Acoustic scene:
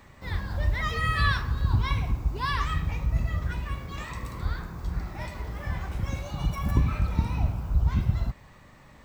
residential area